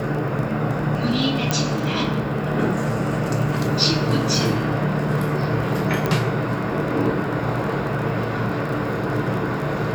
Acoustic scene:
elevator